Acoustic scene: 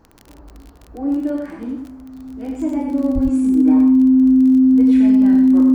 subway station